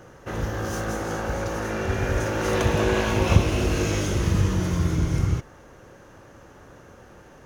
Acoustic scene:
residential area